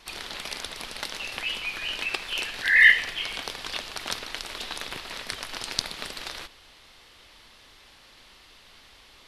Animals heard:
Omao, Red-billed Leiothrix